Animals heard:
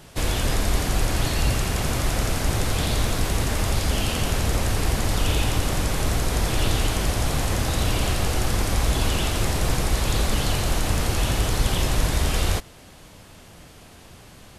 Red-eyed Vireo